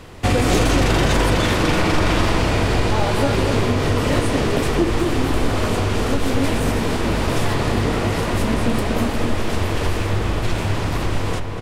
walk thru shop
Walk thru supermarket. Different hum of refrigerators and other noises. Russian speech.
See also in the pack.
Recorded: 08-03-2013.
ambience, ambient, atmo, background-sound, cold-machine, hum, market, marketplace, shopping, soundscape